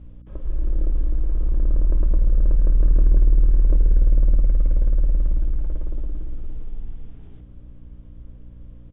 Monster Inhale
creature, fantasy